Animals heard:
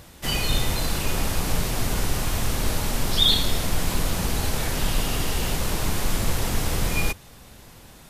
Blue-headed Vireo, Hermit Thrush, Red-winged Blackbird